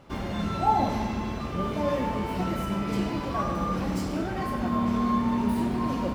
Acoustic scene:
cafe